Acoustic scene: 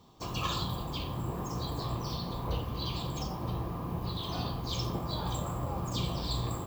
residential area